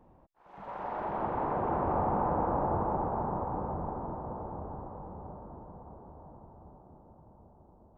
slow ghosts
Experimental synth sound constructed with Omnisphere and Echoboy.